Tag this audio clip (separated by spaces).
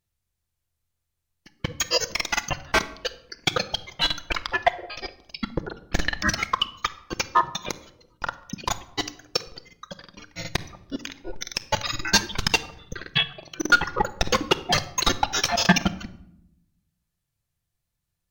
computer error glitch